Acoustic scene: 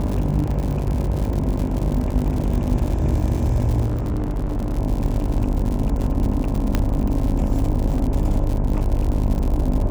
bus